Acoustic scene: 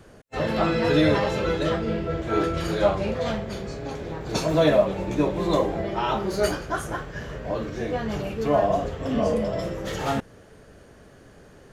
crowded indoor